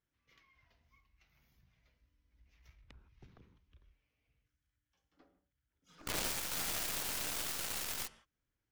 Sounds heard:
toilet flushing